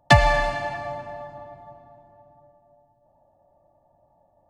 Tonal Impact D
Tonal impact playing the note D.
ableton, alternative, clandestine, drone, electro, E-minor, hip-hop, impact, layered, processed, tonal